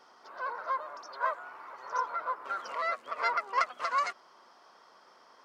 Canada geese recorded this morning at Hanningfield Reservoir, Essex, UK. Can also hear black-headed gulls, pied wagtail, mallard, common pheasant, song thrush and Eurasian coot. The birds can be heard on the water and taking to the air. Several groups of birds at varying distances from the recordist.
Recorded with a Sennheiser K6/ME66 microphone attached to a Zoom H5. Edited with Audacity, high pass filter applied.
birds, canada-geese, canada-goose, geese, goose, nature, wildfowl